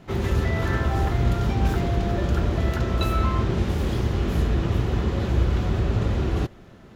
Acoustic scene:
subway